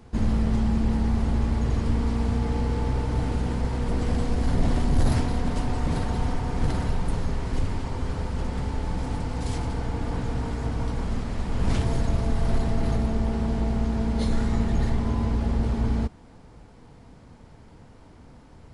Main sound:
bus